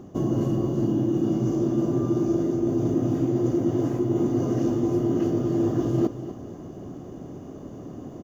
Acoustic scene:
bus